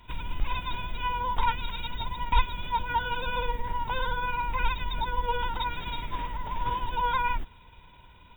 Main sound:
mosquito